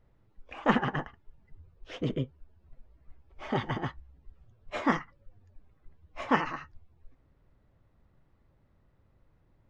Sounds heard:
laughter, human voice